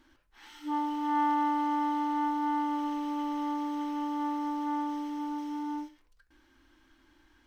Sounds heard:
wind instrument and woodwind instrument, musical instrument, music